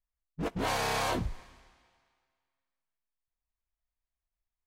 DnB&Dubstep 009
DnB & Dubstep Samples
dubstep, dnb, drumstep, drumandbass, bass